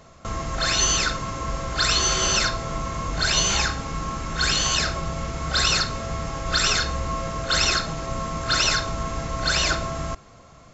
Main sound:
slide rail